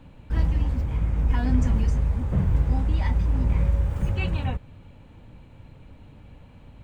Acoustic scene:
bus